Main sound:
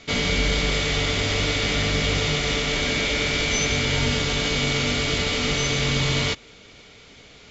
pump